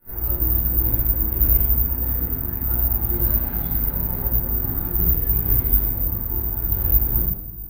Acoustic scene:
bus